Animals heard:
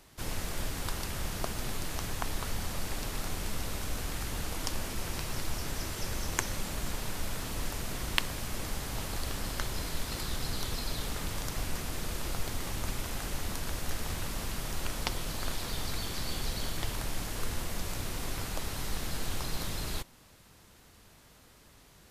Blackburnian Warbler, Ovenbird